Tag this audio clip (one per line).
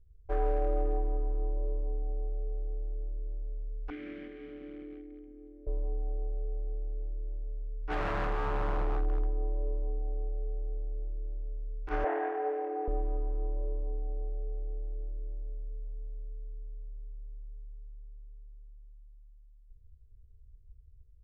four-bell-strikes
four-oclock
large-bell
tollbell
4-bell-strikes
big-ben